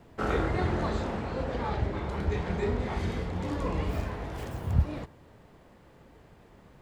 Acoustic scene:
residential area